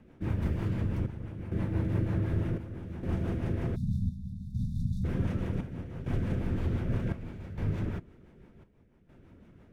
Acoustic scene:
bus